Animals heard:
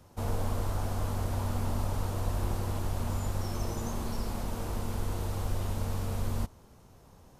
Brown Creeper